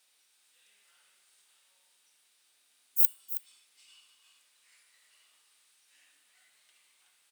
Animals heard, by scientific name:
Poecilimon affinis